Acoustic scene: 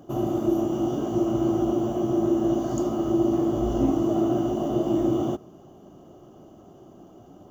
bus